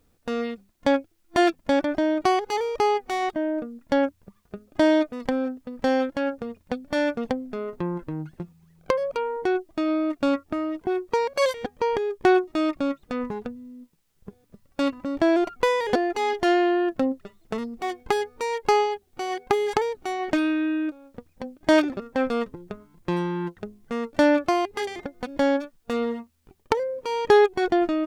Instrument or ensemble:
acoustic guitar